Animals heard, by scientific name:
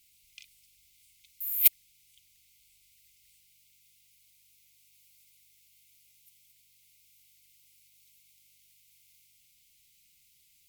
Poecilimon affinis